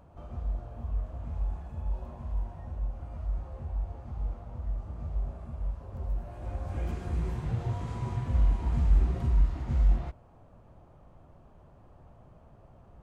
Yourell Gaslamp Crowd 1
The crowd hasn't arrived, so the night clubs are very audible, lots of bass beats pounding. It's a summer night in the San Diego Gaslamp District. Recorded in stereo from high up in a hotel window. Some street sounds waft up as well. The other two in this series are different. Both have thick crowd noise. The no. 2 track has an angry crown cordoned off by the police.
Ambient, clubs, District